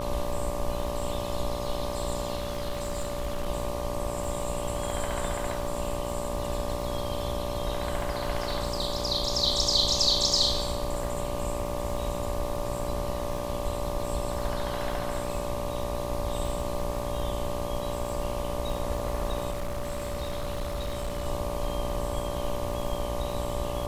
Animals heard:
Blue Jay, Dark-eyed Junco, Downy Woodpecker, Ovenbird, Red-eyed Vireo, Unknown